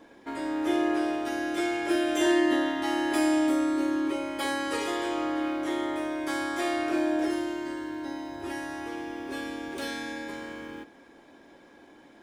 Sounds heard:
harp, musical instrument, music